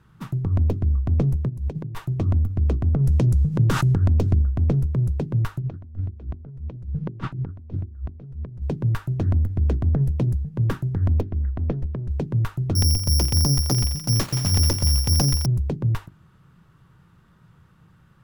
Loop created in NI Reaktor